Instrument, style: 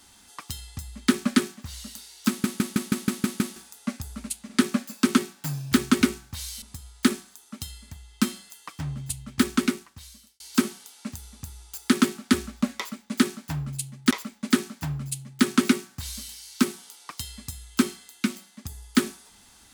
drum kit, neworleans